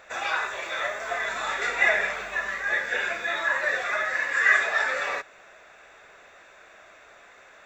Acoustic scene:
crowded indoor